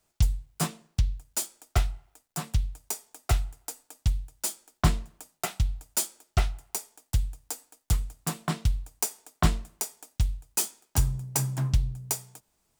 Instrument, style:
drum kit, reggae